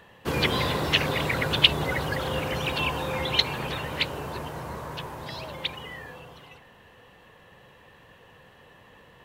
fog swallow08mar2005
violet-green-swallow, tachycineta-thalassina